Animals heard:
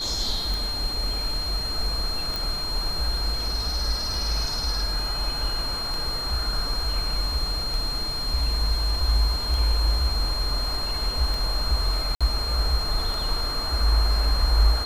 Chipping Sparrow, Ovenbird, Red-breasted Nuthatch, Red-eyed Vireo